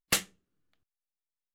Sound of crossbow firing/shooting made by recording a mouse trap. Originally recorded for a University project, but thought they could be of some use to someone.